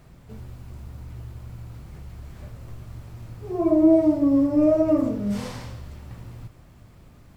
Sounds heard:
dog, domestic animals and pets, animal